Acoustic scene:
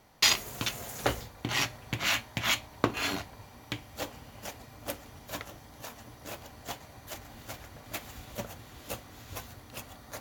kitchen